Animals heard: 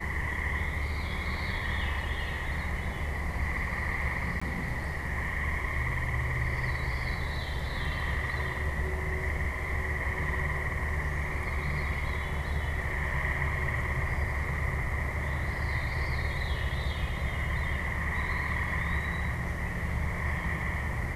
Eastern Wood-Pewee, Veery